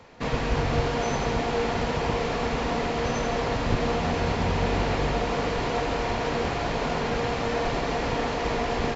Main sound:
fan